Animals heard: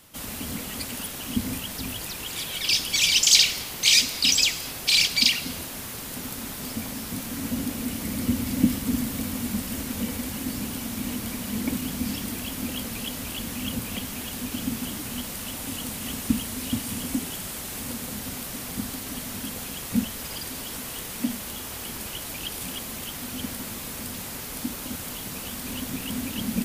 White-browed Sparrow-Weaver